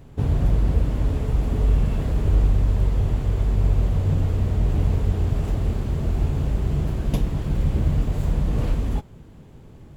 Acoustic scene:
bus